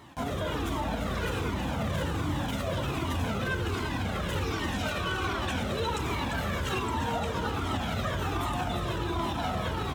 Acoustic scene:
park